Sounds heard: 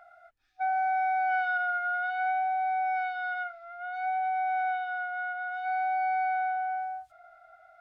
wind instrument and woodwind instrument, musical instrument, music